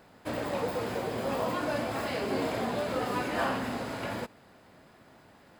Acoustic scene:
crowded indoor